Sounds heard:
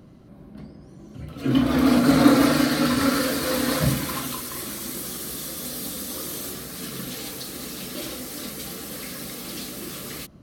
running water, toilet flushing